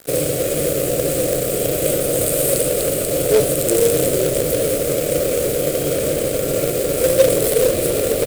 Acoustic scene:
subway